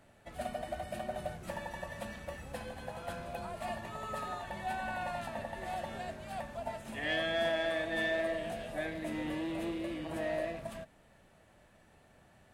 evangelicos 01 - hay poder (cancion)
Evangelicos cantando y proclamando en Plaza de Armas, Santiago de Chile, 6 de Julio 2011.
Gospel singers in Plaza de Armas, Santiago of Chile.